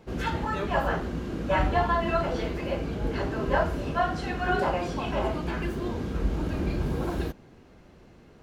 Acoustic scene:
subway